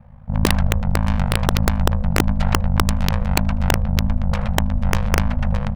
Drones and sequences made by using DSI Tetra and Marantz recorder.
Tetra, Synth, Analog